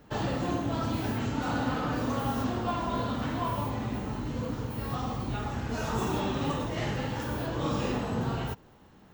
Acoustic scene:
crowded indoor